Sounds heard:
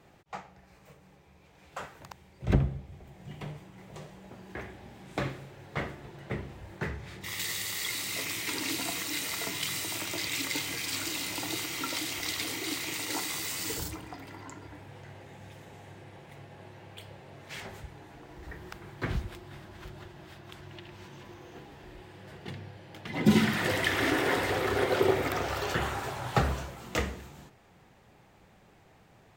door open close, footsteps, running water, toilet flushing